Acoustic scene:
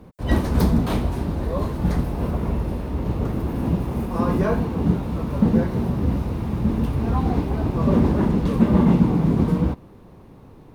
subway